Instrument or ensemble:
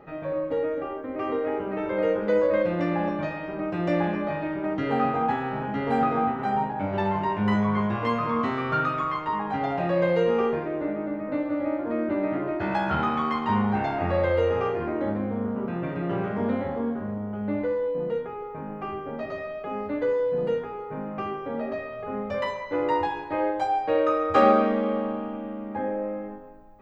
solo piano